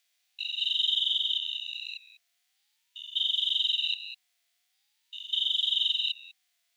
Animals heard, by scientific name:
Teleogryllus mitratus